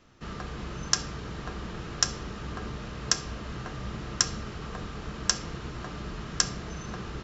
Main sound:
valve